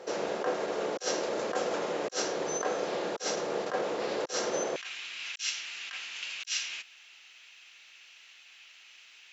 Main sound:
valve